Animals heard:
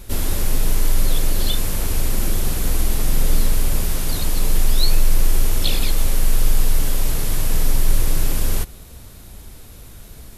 Eurasian Skylark, Hawaii Amakihi